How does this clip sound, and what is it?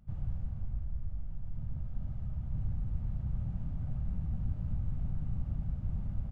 Raging thunderstorm
I synthesized a sound that sounds like the rage of a thunderstorm
lighting, rainstorm, synthesizer, thunder